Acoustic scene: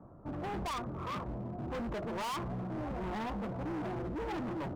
restaurant